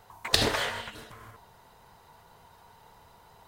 When your hero punches back!
attack, fight, heavy, intense, punch, reverb